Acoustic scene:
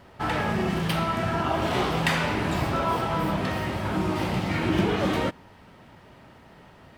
restaurant